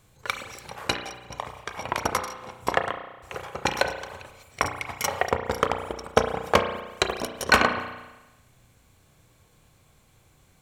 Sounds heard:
wood